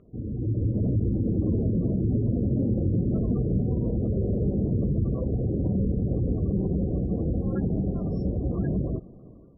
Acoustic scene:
subway